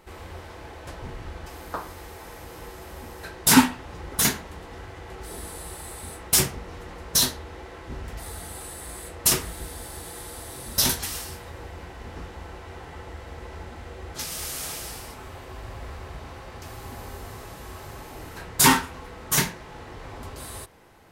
Recording of train toilet. I think that it is a chemical toilet, but I am not sure. You can hear moving train and flushing three times. REcorded with Zoom H1.